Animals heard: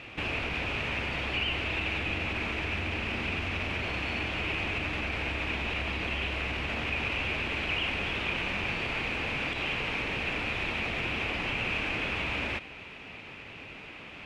Black-throated Green Warbler, Red-eyed Vireo